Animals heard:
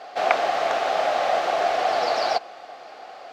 Yellow-rumped Warbler